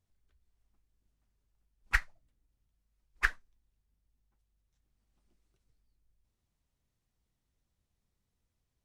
a serie of three WOOSH
wooshes, hd, hires, fouet, woosh